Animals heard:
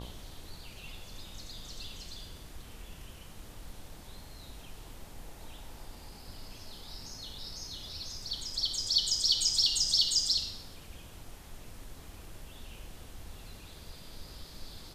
Common Yellowthroat, Eastern Wood pewee, Ovenbird, Pine Warbler, Red-eyed Vireo